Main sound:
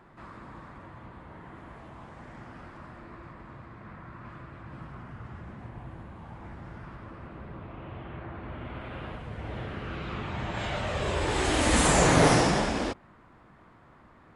airplane